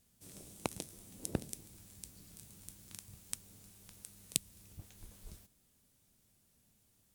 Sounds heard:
fire